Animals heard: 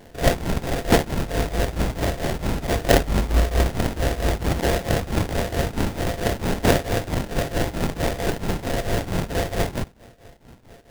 Hawaii Amakihi